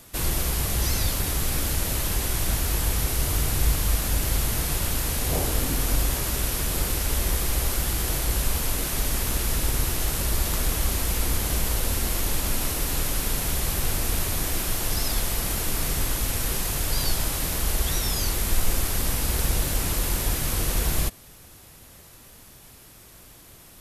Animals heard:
Hawaii Amakihi